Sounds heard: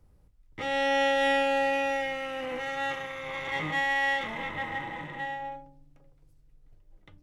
bowed string instrument, musical instrument, music